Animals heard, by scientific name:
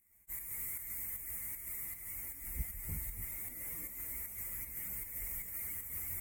Magicicada cassini